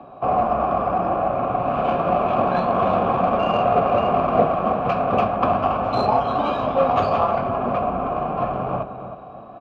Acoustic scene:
bus